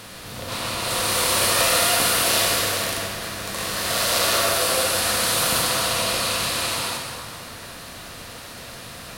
door hinge
Recording of the hinge of a door opening and closing at an underground corridor at UPF Communication Campus in Barcelona.